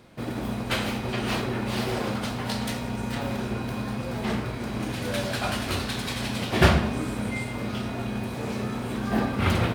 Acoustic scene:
crowded indoor